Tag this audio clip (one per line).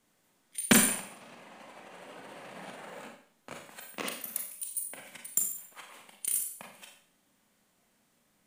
throw
rpg
game
coin-toss
dice
roll
rolling
die
throwing